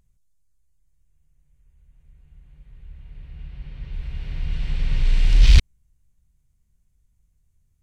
Fade In Sound Effect(5)
Here is a very different fade in effect that I created using "jobro's" sound effect. It is one of my first fade in effects that sounds this way(I can't really describe it).
Edit, Film